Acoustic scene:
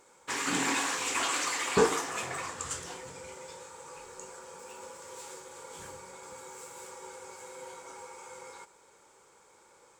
restroom